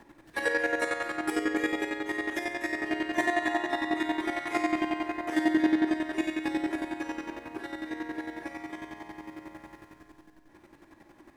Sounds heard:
harp, musical instrument, music